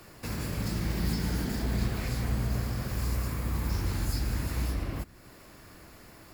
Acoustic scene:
street